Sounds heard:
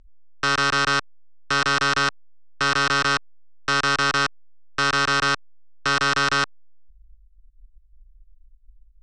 alarm